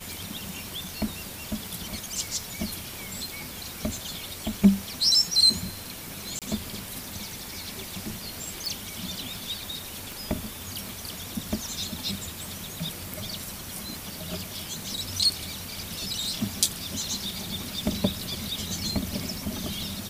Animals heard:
Meyer's Parrot